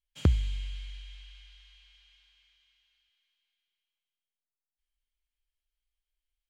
l4dsong loop end
End (or break) for drumloop